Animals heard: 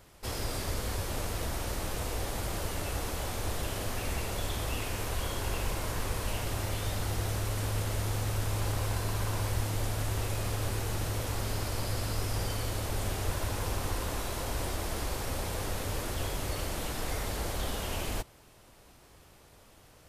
Black-headed Grosbeak, Orange-crowned Warbler